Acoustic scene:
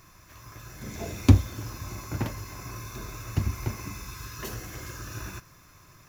kitchen